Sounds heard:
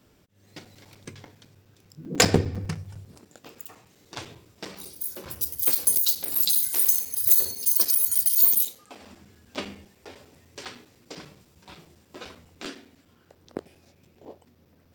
door open close, footsteps, keychain